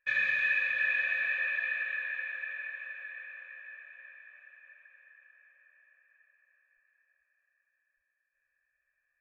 Dark Texture 4
Sound for Intro to your movie or game horror story.
Enjoy! It's all free!
Thanks for use!
background, dark-ambient, booom, scary, pad, zombies, dark, hollywoodfx, intro, fx, movie, cinema, trailer, deep, horror, creepy, dark-texture, film